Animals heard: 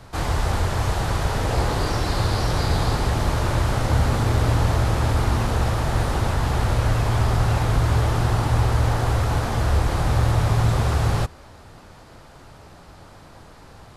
Common Yellowthroat